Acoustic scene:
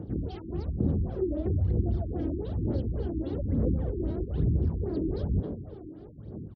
park